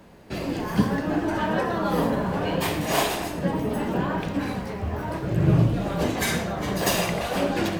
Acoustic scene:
crowded indoor